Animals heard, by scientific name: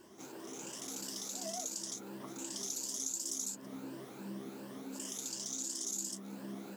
Chorthippus biguttulus